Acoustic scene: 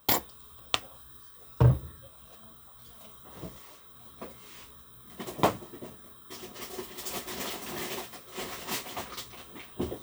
kitchen